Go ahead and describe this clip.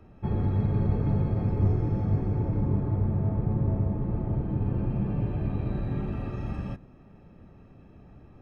A spacey soundscape I did in MetaSynth.